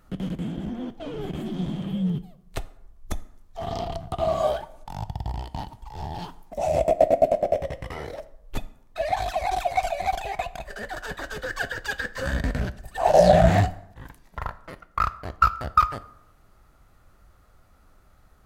You can make some really funny sounds when doing the dishes! This is a collage of sound snippets of all types and sorts. I decided to create one big file instead of dozens of little ones, so you have to slice it up to pick the right one for your purpose. Ideal for cartoons or funny situations. I apologize for the breathing you hear now and then, I had a cold.